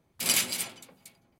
Metallic Rattle 2
Boom, Crash, Tools, Bang, Hit, Metal, Smash, Tool, Plastic, Friction, Steel, Impact